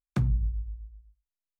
CRDN PNDLRGBT KICK - Marker #75
heavily pounding bassdrum originally made from 10 litre bottle punching sounds recorded with my fake Shure c608 mic and heavily processed by adding some modulations, distortions, layering some attack and setting bass part (under 200 Hz) to mono.
will be nice choice to produce hip-hop drums, or experimental techno also for making cinematic thunder-like booms
kickdrum, bassdrum, effected, processed, oneshot, designed, kick-drum, kick, one-shot, bottle